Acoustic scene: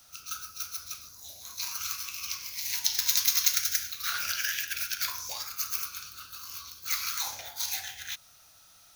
restroom